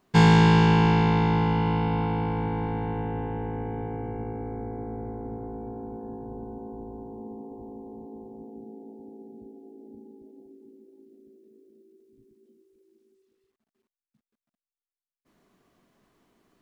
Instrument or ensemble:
harpsichord